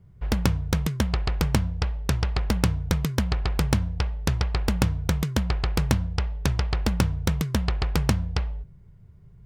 A dense, danceable tom-tom groove at 110bpm. Part of a set.
drumloop, 110bpm, tom-tom